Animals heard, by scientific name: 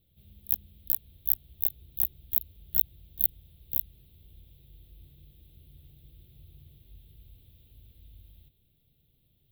Dociostaurus jagoi